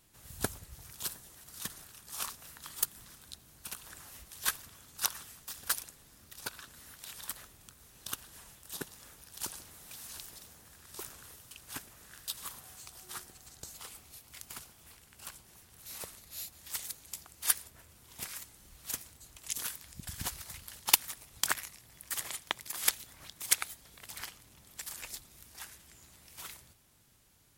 Footsteps on a muddy path
Walking through mud in a forest.
floor, mud, walking